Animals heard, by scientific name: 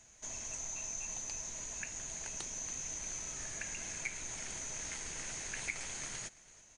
Leptodactylus podicipinus, Pithecopus azureus